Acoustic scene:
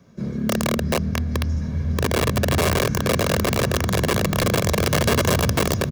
street